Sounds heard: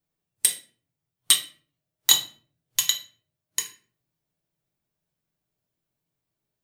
cutlery and silverware, domestic sounds and home sounds